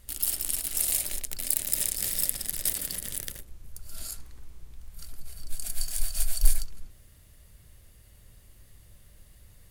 Miked at 3-4" distance.
Seeds poured into metal and glass receptacles.